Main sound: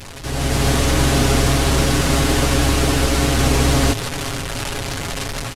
fan